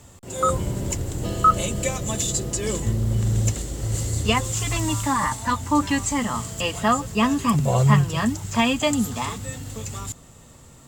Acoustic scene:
car